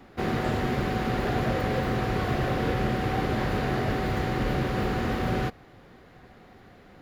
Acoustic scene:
subway station